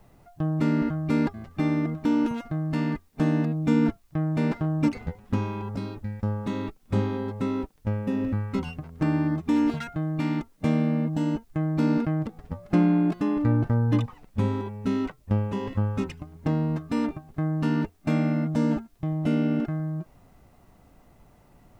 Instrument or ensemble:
acoustic guitar